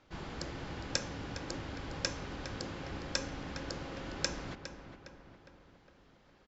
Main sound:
valve